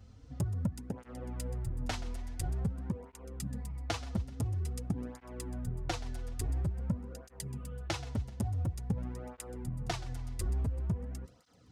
Dark Beat Synth Electro Atmo Ambience Drama Rap Slow Cinematic Music Surround
Ambience, Ambient, Atmo, Atmosphere, Beat, Drone, Electro, Film, Movie, Music, Rap, Slow, Surround